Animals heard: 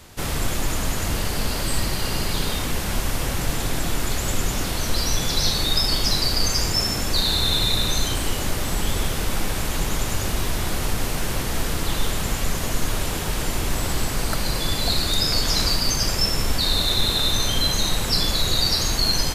Black-capped Chickadee, Golden-crowned Kinglet, Pine Warbler, Winter Wren